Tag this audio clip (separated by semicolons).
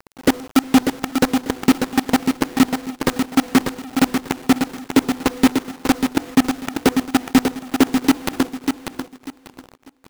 bongo; drum; percussion